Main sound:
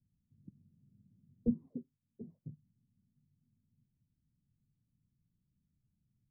cough